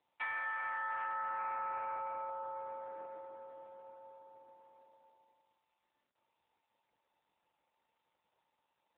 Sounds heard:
church bell, percussion, musical instrument, music, bell